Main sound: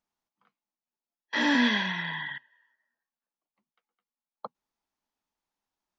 sigh